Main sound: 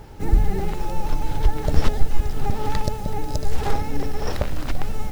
mosquito